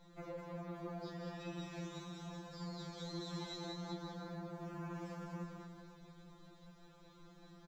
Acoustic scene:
park